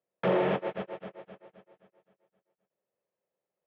Heavily processed noise